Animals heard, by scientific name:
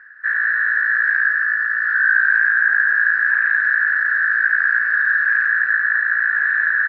Gryllotalpa africana